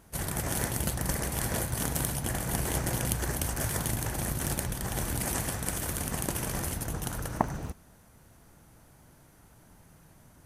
I think these are the recordings I remember making in Vero Beach FL. I kept hearing gun shots coming from the west and assume they were wind blown sounds of outdoor gun range somewhere near there. Then the landscapers started with the lawnmowers.